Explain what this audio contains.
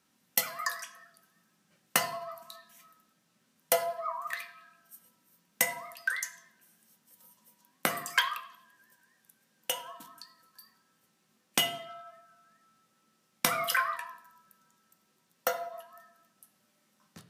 Strange noise from metal water bottle with a little bit of water at the bottom.